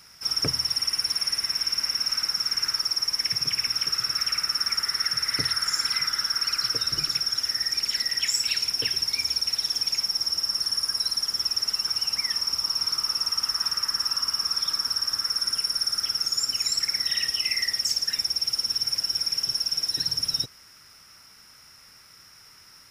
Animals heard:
African Bare-eyed Thrush, Red-cheeked Cordonbleu, White-browed Sparrow-Weaver